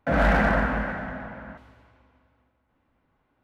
FM weapon sound
gun, missile, weapon